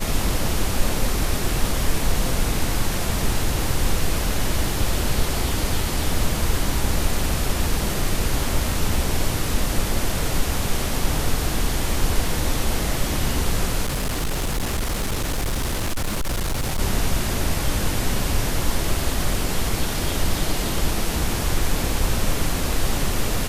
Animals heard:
Ovenbird